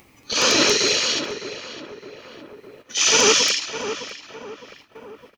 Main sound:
sniff